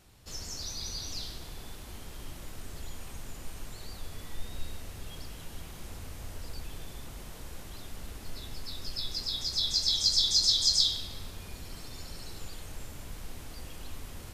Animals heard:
Blackburnian Warbler, Chestnut-sided Warbler, Eastern Wood pewee, Ovenbird, Pine Warbler, Red-eyed Vireo